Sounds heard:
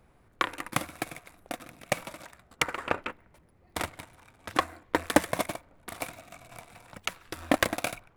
skateboard, vehicle